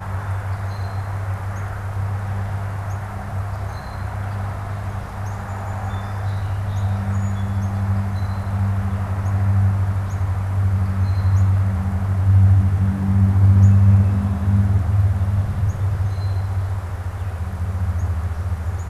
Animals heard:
Northern Cardinal, Song Sparrow